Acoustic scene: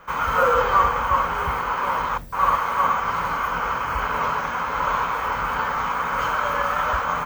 park